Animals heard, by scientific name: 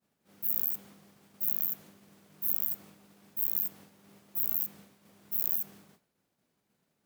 Uromenus elegans